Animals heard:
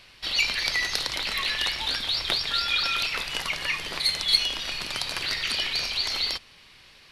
Hawaii Amakihi, Iiwi